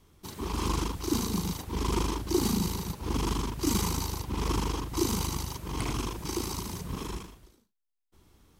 Purring Cat - Schnurrende Katze
Out of my sound archive from my lovely cat Speedy (R.I.P)
Purring, Cat, Animal